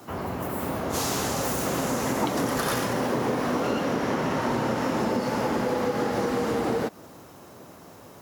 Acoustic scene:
subway station